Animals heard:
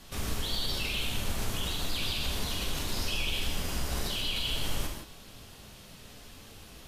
Dark-eyed Junco, Red-eyed Vireo